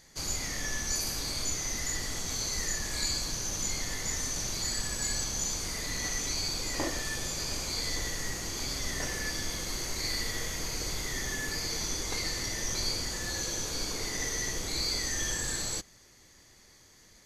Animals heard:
Cinnamon-throated Woodcreeper